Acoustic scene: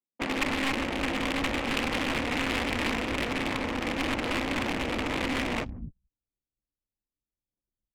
subway